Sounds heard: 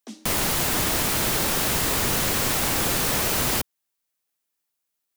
snare drum, drum, percussion, musical instrument, music